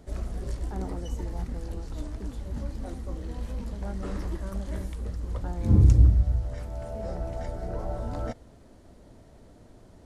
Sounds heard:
crowd, human group actions